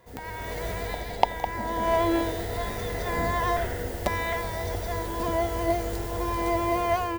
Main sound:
mosquito